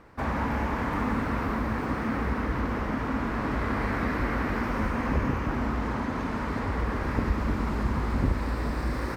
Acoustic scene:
street